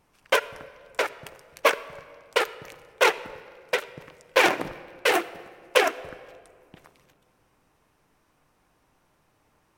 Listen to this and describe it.
Outside recording of shoes scrapes on concrete with a KM185, close position.
Foosteps, Shoes, concrete, friction, scraping, scrape, stone, cement, floor